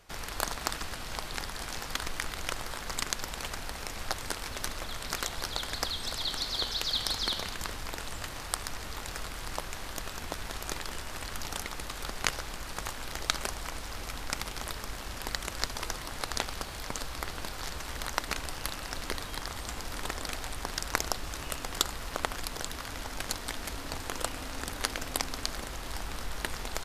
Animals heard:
Ovenbird